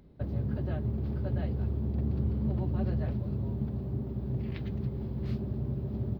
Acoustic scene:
car